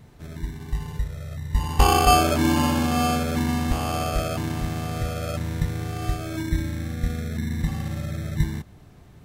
digital carpet
hum and feedback recorded from a stratocaster then tweeked to hell and back. flanger and bitcrusher are the most noticeable effects.
background, guitar, texture